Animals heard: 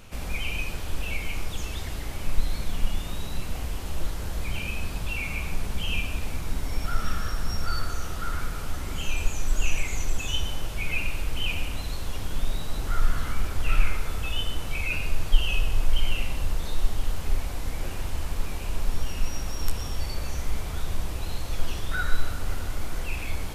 American Crow, American Robin, Black-and-white Warbler, Black-throated Green Warbler, Eastern Wood pewee